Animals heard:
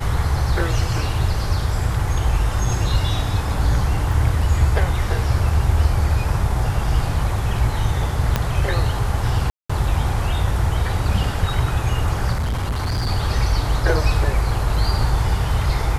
Common Yellowthroat, Gray Catbird, Song Sparrow